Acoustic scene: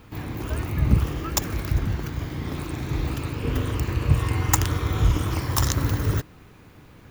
street